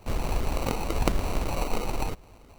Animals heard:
Hermit Thrush